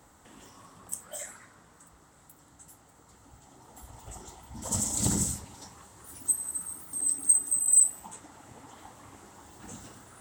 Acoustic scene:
street